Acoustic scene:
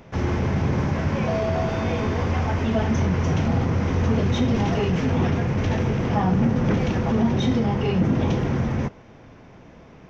bus